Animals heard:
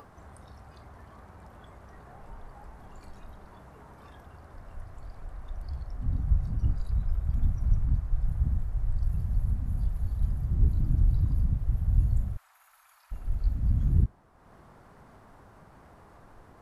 Downy Woodpecker